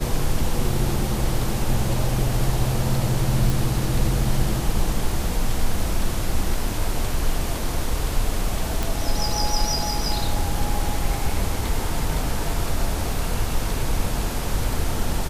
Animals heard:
Common Loon, Mourning Dove, Yellow-rumped Warbler